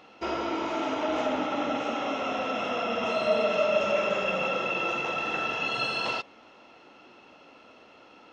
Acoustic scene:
subway station